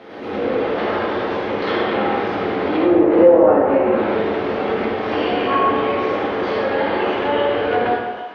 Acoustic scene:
subway station